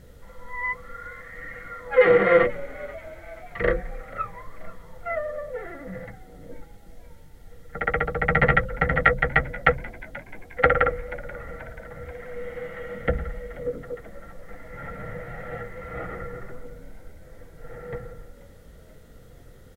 Bob Ulrich trees creaking
A very clean recording of tree branches rubbing together. Because they were recorded using a contact mic, there is no wind noise mucking things up.
Posted by permission of the recordist, Bob Ulrich.
creaking, wood, creak, trees, spooky, rubbing